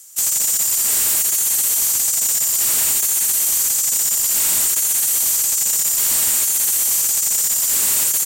(WARNING HEADPHONE USERS!)
A horrible sound for a contest, created by scraping an mbira with a rusted knife, layering it and staggering it, before speeding it up and layering it again. I dread to think what use someone might have for this! It came 2nd place.
The sound was recorded using a "H1 Zoom V2 recorder".
Originally edited using Audacity and Paulstretch on 26th September 2016.